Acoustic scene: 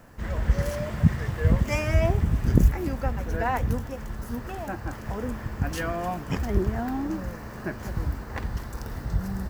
residential area